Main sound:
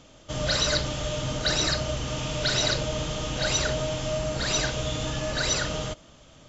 slide rail